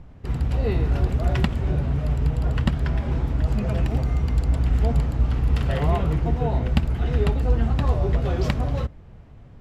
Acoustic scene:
crowded indoor